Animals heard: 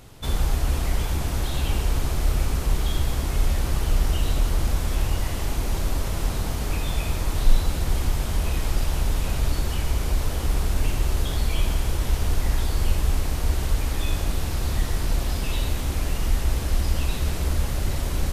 Red-eyed Vireo